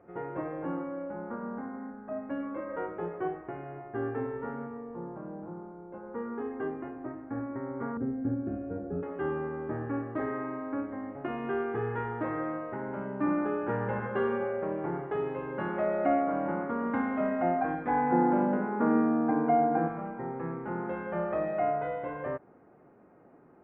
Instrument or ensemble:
solo piano